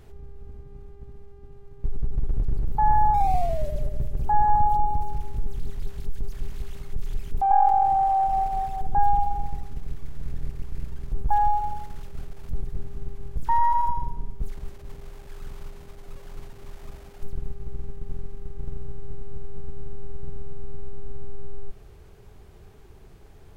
tiny interference unwanted accidental sound from recording of rain amplified and processed
melbourne, rain, field, technology, dystopia, glitch, recording, interference